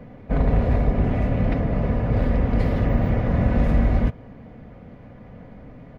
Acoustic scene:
bus